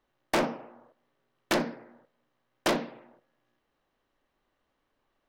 Sonido de un disparo